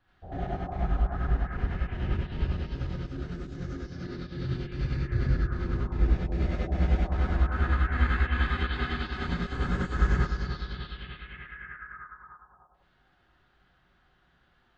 150 ahhh loop
I created this in Sony Acid with an ahh string from Alchemy VST, the sequenced beat-like ahh's were created by knocking the volume on and (nearly) off to a sequence that sounds great over beats. Created for the continuum 4 project which can be visited here:
loop, acid, 8bars, bars, 150, 150-bpm, 8, angels, sequenced, continuum4, ahh, volume, gate, 150bpm, continuum-4, sony, alchemy, strings, choir, bpm